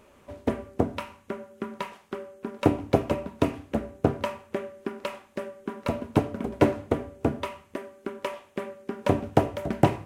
Mridangam-Khanda
A short theka in khanda nade (Pentuple meter) on the Mridangam.
Adi-taala, Carnatic-music, CompMusic, Indian-percussion, Khanda, Mridangam, Pentuple-meter